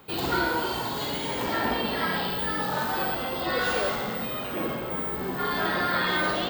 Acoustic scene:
cafe